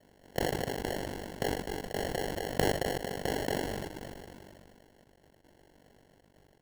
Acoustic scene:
kitchen